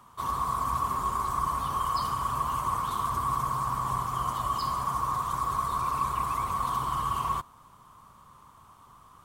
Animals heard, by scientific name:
Magicicada tredecim